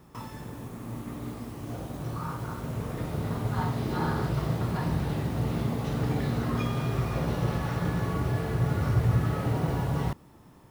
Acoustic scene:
elevator